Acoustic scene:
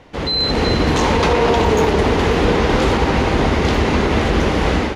subway station